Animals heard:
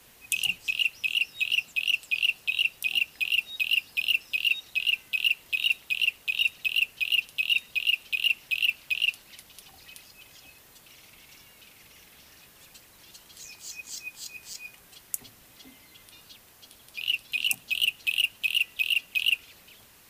Pygmy Batis, Yellow-breasted Apalis